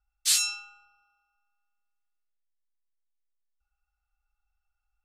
Sword pulled 1
First take. Created with the Korg M1 VSTI. 2 oscilators, one playing a cabasa, the other playing a triangle fading in quickly. Got quite a deep texture of it resembling a large sword being pulled out of it's holder.